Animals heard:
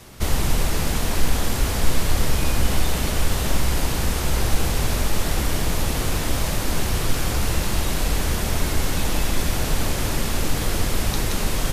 Hermit Thrush